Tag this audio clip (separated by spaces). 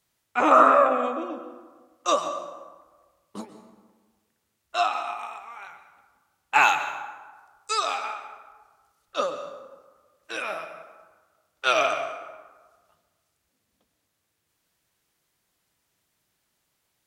fear agony screams recording